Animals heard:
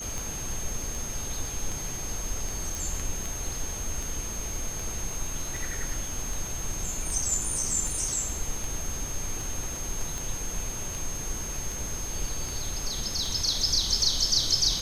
American Robin, Black-throated Green Warbler, Blackburnian Warbler, Ovenbird